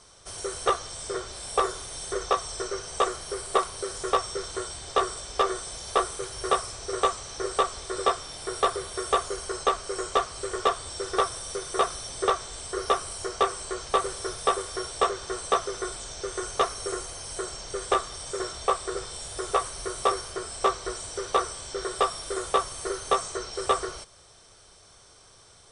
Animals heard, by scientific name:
Boana faber